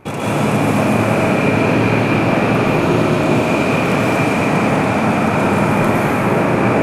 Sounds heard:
traffic noise and roadway noise, motor vehicle (road), vehicle